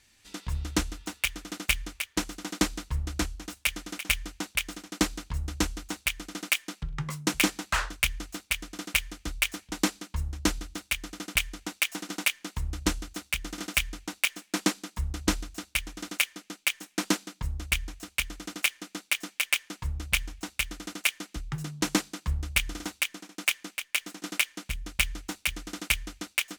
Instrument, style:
drum kit, neworleans